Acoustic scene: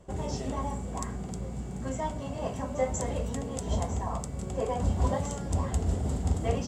subway